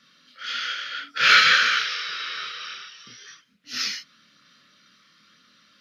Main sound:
sigh